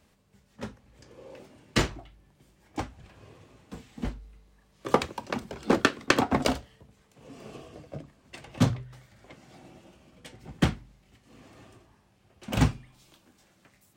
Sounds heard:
wardrobe drawer open close, window open close